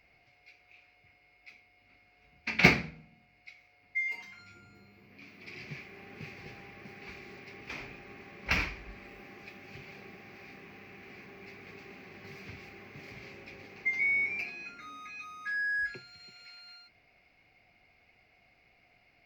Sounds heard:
microwave, window open close